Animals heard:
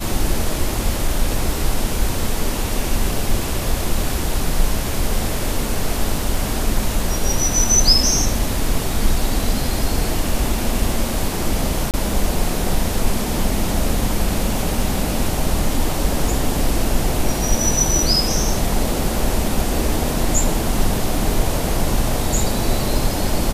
Black-throated Green Warbler, Yellow-rumped Warbler